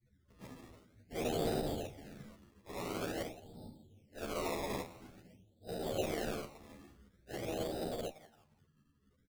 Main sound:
sigh